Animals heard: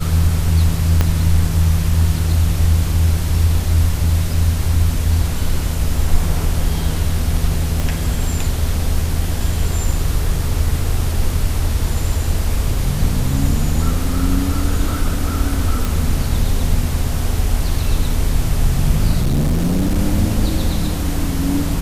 American Crow, American Goldfinch, Blue Jay, Cedar Waxwing